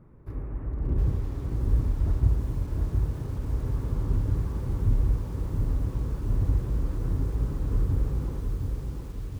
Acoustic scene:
car